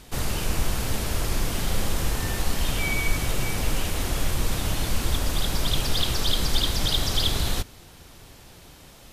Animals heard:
Hermit Thrush, Ovenbird